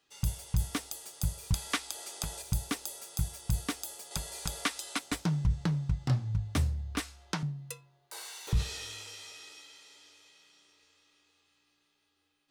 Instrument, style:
drum kit, jazz